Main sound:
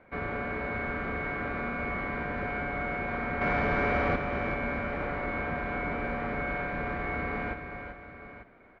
pump